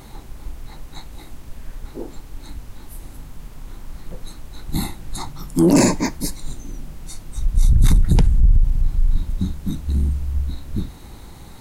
Sniffing Dog 2
Jack Russell dog sniffing.
animal, dog, eat, eating, food, jack-russell, nose, smell, sniffing